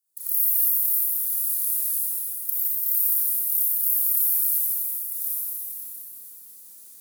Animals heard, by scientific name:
Decticus verrucivorus